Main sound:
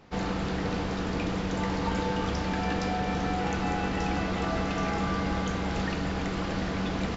pump